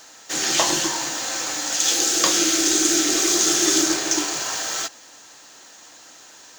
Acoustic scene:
restroom